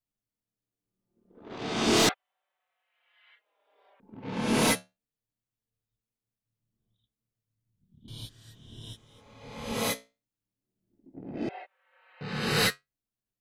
Reverse Reverb Impact
A recording of impact sounds processed with reverb and then reversed to create cinematic swooshes.
cinematic, hard, impact, reverb, reverse, transition, whoosh